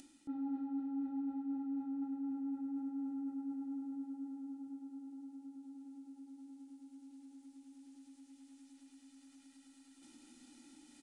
conch scary 01
alpenhorn, clarion, conch, conch-shell, horn, mountain, pyrenees, swiss